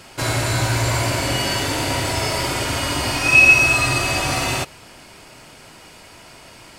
industrial noise background atmosphere
This is industrial background: sound environment of working machines in factory.
Some of machines are running continuously, some of them are just start or stop.
background, noise, machines